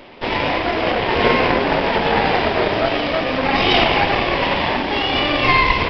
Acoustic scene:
crowded indoor